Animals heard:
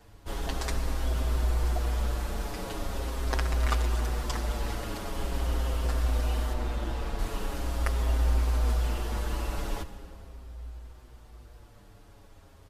Scarlet Tanager